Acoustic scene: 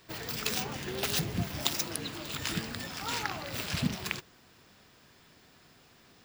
park